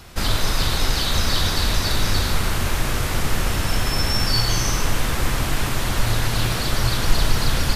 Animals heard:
Black-throated Green Warbler, Ovenbird